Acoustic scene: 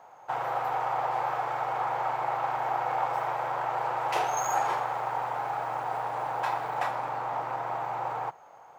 elevator